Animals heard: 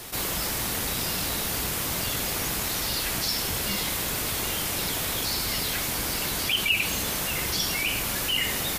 African Paradise-Flycatcher, Common Bulbul